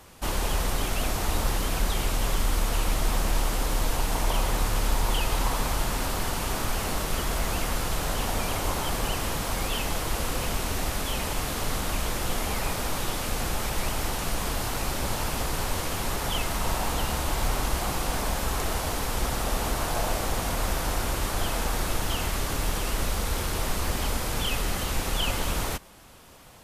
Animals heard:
American Robin